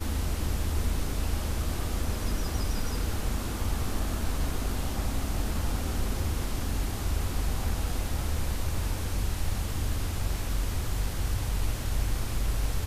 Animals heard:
Yellow-rumped Warbler